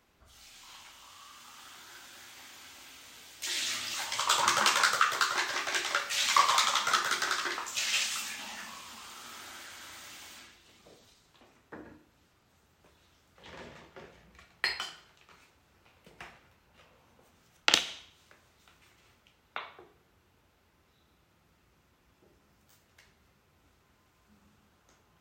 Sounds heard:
running water